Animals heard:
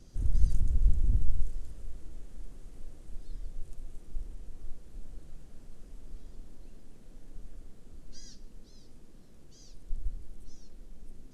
Hawaii Amakihi